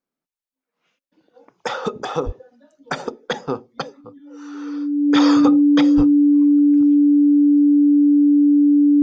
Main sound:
cough